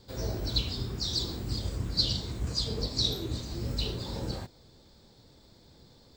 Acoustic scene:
residential area